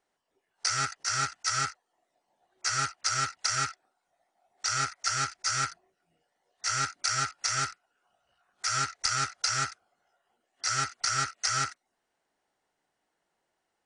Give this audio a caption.
cell-phone-vibrating
Nokia 3595 vibrating
vibrate, vibration, cellphone, cell, mobile, vibrating